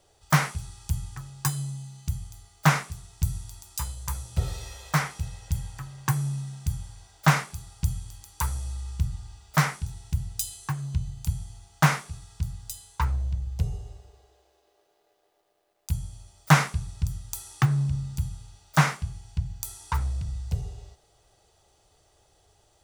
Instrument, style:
drum kit, soul